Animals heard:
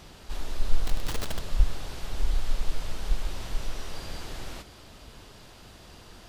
Black-throated Green Warbler